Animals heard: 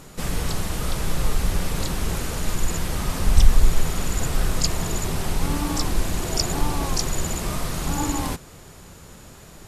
Egyptian Goose